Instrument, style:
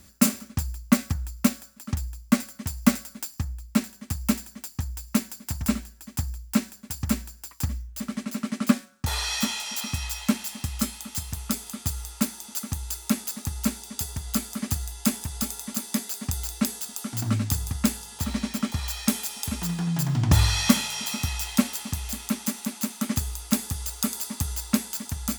drum kit, dance